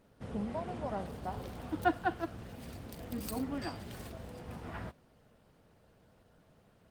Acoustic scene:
cafe